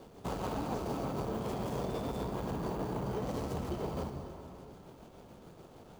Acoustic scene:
subway station